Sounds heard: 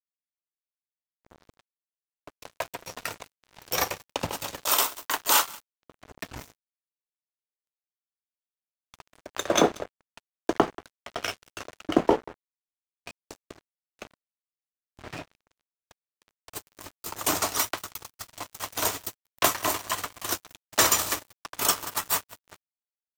cutlery dishes, microwave, wardrobe drawer open close